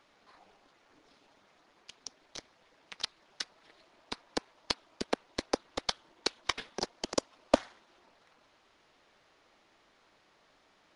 Dedos Percutiendo
Field recording of my fingers
field, fingers, percussion, recordings